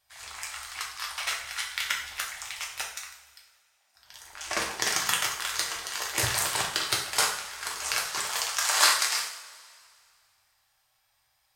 Gore Cabbage
Cabbage sound being squished, twisted and ripped.
Recorded and performed by students of the Animation and Video Games career from the National School of Arts of Uruguay, generation 2021, during the Sound Design Workshop.
Gear:
Oktava MK-12
Zoom H4n
Format:
digest, crunch, flesh, squash, squish, guts, gush, egg, cabbage, cocoon, splat, splatter, monster, bones, eat, gore, blood